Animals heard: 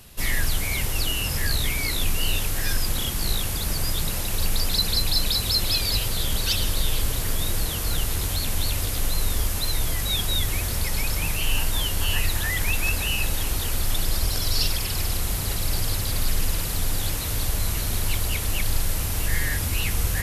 Eurasian Skylark, Hawaii Amakihi, Red-billed Leiothrix, Warbling White-eye